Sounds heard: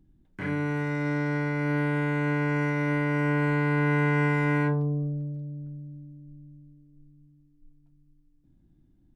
bowed string instrument, musical instrument, music